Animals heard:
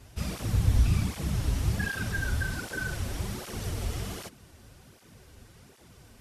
Brown Jay, Long-tailed Manakin